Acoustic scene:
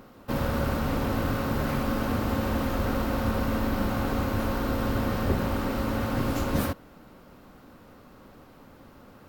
bus